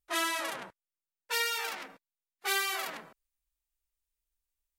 My very first upload. Not the greatest, but for what I intend to use it for, it will do nicely :)
Will be using them for many other purposes, methinks...